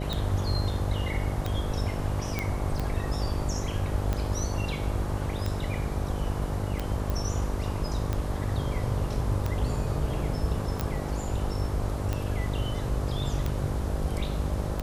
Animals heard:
Gray Catbird